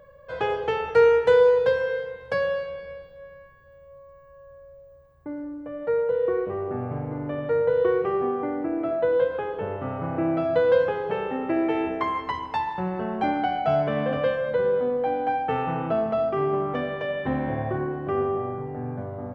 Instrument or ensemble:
solo piano